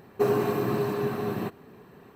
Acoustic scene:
street